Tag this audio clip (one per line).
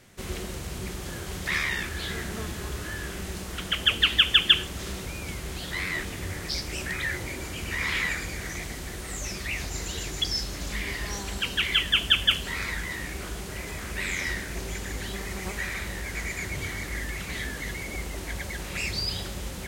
forest
nature
wildlife
birds
spring
insects
chirps
field-recording
usi-pro
chiloe